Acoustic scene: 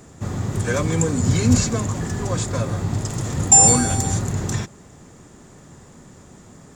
car